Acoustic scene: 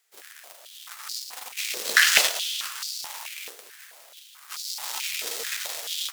restroom